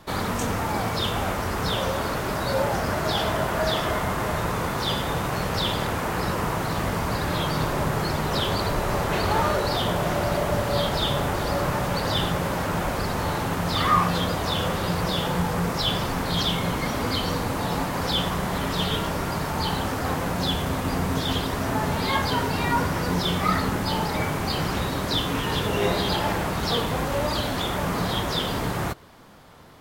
Sunny day outside Dia soleado exterior
Sunny day outdoor in spring in a city